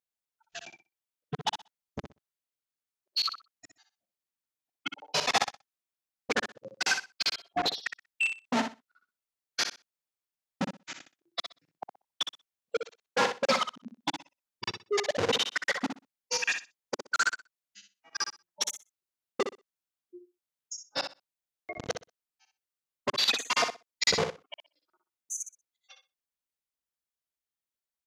Video codec audio glitches
Audio glitches of a video conversion from mkv to mpg file.
errors, glitches, noises